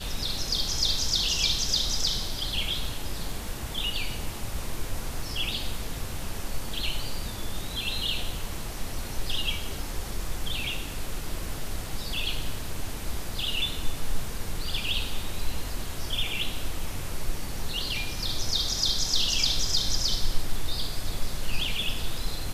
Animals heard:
Eastern Wood pewee, Ovenbird, Red-eyed Vireo, Yellow-rumped Warbler